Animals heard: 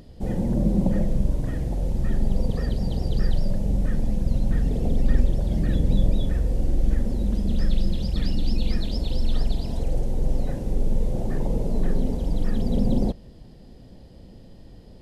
Erckel's Francolin, Hawaii Amakihi